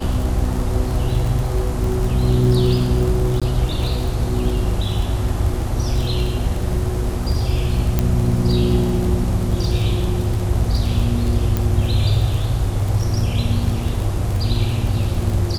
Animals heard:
Red-eyed Vireo